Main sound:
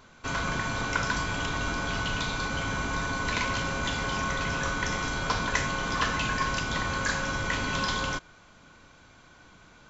pump